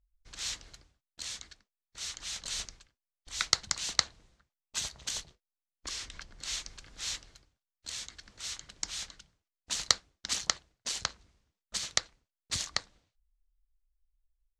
spray bottle for sunburn